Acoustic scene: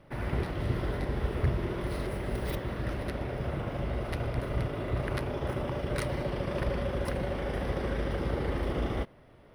residential area